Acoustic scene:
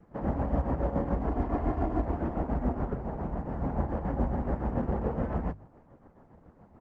residential area